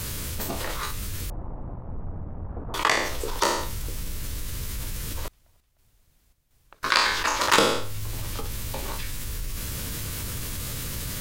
plastic trunking light
plastic trunking foley
foley, trunking